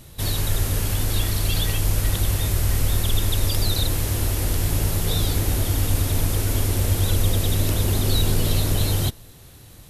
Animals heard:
Erckel's Francolin, Hawaii Amakihi, Warbling White-eye